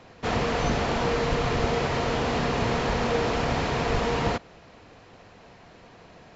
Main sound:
fan